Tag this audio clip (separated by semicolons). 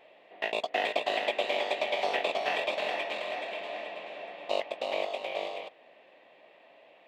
Psytrance; Serum; Stem